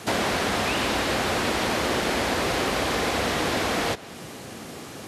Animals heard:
Great Crested Flycatcher